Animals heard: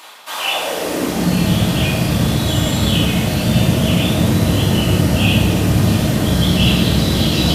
Eastern Wood pewee, Ovenbird, Red-eyed Vireo, Veery